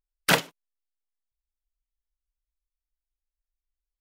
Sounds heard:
clapping, hands